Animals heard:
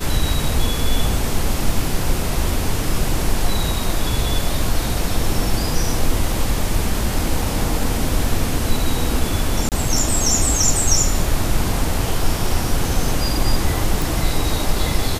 Black-and-white Warbler, Black-capped Chickadee, Black-throated Green Warbler, Blue Jay, Ovenbird